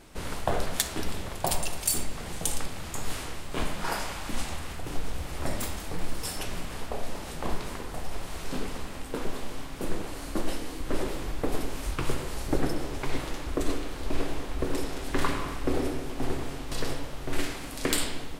porch door lock
Nine-story building. Open door-lock on the porch and go. Hear footsteps.
Recorded at 2012-10-14.
door-lock, city, porch, footstep, lock, steps, town, step